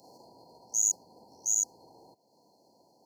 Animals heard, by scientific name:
Miogryllus verticalis